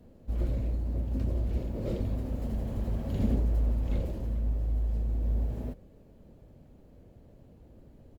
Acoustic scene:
bus